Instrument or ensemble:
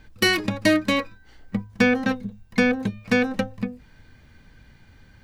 acoustic guitar